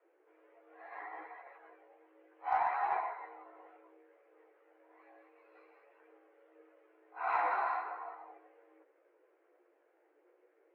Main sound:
sigh